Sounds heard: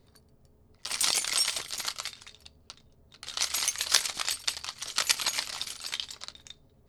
keys jangling, domestic sounds and home sounds